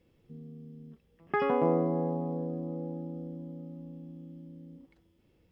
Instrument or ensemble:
electric guitar